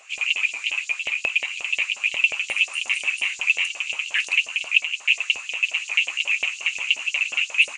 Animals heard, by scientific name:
Boana bischoffi, Leptodactylus latrans, Sphaenorhynchus surdus